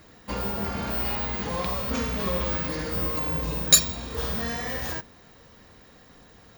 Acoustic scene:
restaurant